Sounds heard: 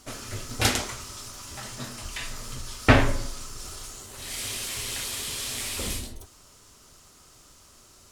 running water